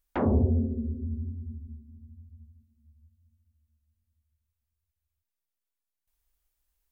222065 Tom RoomHighReso 09
One of several versionos of a tom drum created using a portion of this sound
which was processed in Reason: EQ, filter and then a room reverb with a small size and very high duration to simulate a tom drum resonating after being struck.
I left the sounds very long, so that people can trim them to taste - it is easier to make them shorter than it would be to make them longer.
All the sounds in this pack with a name containing "Tom_RoomHighReso" were created in the same way, just with different settings.
drum, tom, processed, image-to-sound, dare-26, tom-drum, Reason